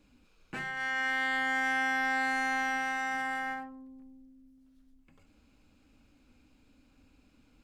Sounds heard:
bowed string instrument, musical instrument, music